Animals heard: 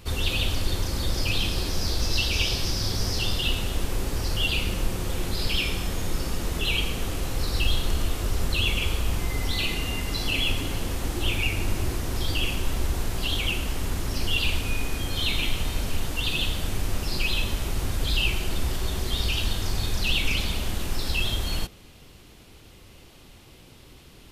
Hermit Thrush, Ovenbird, Red-eyed Vireo